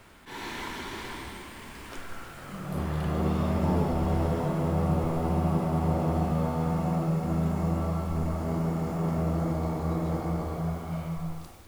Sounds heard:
singing, human voice